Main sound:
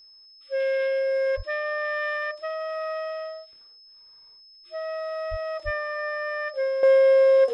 saxophone